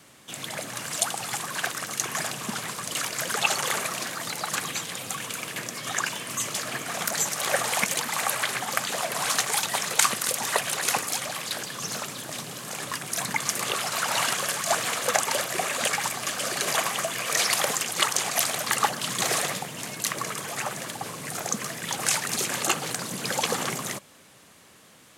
20190507.river.wind.65
Wawelets and wind, with birds singing in background. EM172 Matched Stereo Pair (Clippy XLR, by FEL Communications Ltd) into Sound Devices Mixpre-3. Recorded near Fuente de la Geregosa (Santiago de Alcantara, Caceres Province, Extremadura, Spain)